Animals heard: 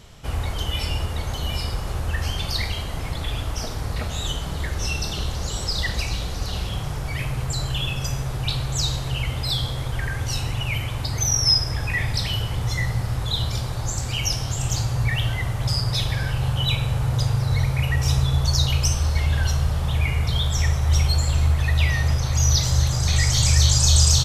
Gray Catbird, Ovenbird